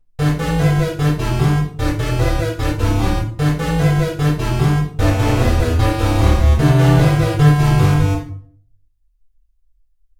Retro arcade music #5
You can use this loop for any of your needs. Enjoy. Created in JummBox/BeepBox.
chiptune, sample, game, background, soundtrack, ost, arcade, electro, music, atmosphere, rhythmic, melody